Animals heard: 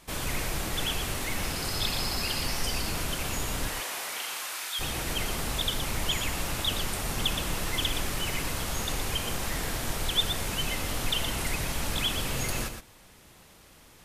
Black-headed Grosbeak, Orange-crowned Warbler, Pacific-slope Flycatcher